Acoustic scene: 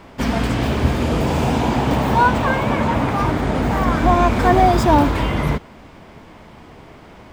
residential area